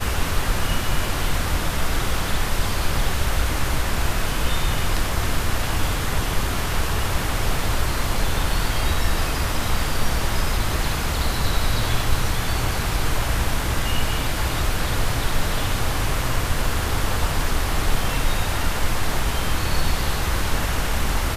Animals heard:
Ovenbird, Winter Wren, Wood Thrush